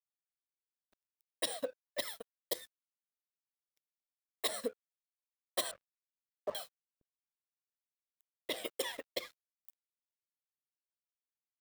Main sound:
cough